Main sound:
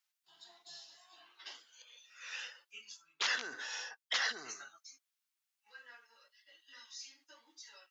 cough